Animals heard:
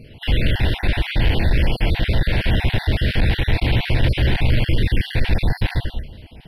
Red-eyed Vireo